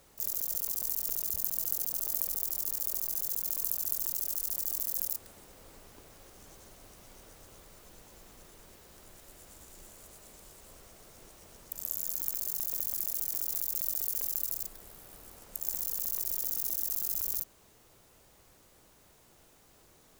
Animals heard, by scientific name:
Conocephalus fuscus